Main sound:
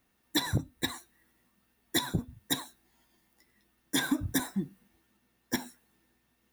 cough